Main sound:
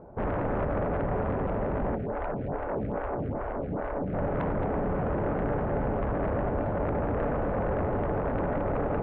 pump